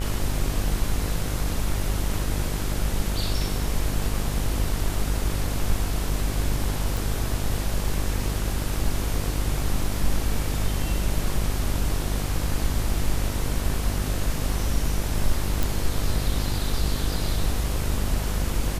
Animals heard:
Acadian Flycatcher, Brown Creeper, Ovenbird